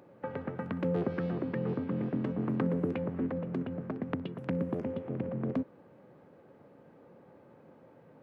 Exploration of deep sounds
exploration of deep frequencies